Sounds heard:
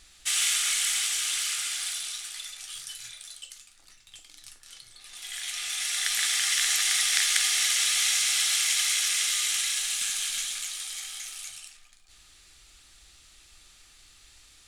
rattle (instrument), percussion, musical instrument, music